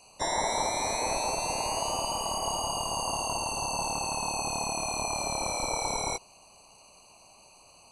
Lots of echo - lots of weird sounds. This is what space sounds like in the 1950s. More or less.
SoundForge8 - FM synth and assorted effects.